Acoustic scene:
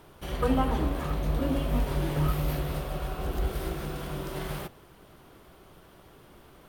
elevator